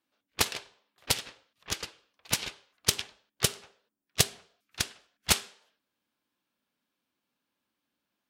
Unfolding a piece of computer paper quickly in front of a Samson Meteor USB microphone.